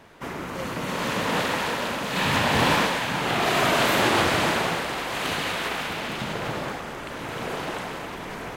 Sea Waves Beach 01
Sea waves lapping on to sand & pebble beach. Recorded 1st September 2017 on the North Landing Beach, Flamborough, UK. Exact same location that was used in the final scene of the movie 'Dads Army'.
Recorded using a Sanyo XPS01m
Beach, crashing, lapping, Ocean, Pebbles, Sand, Sea, Water, Waves